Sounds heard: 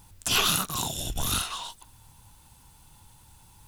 human voice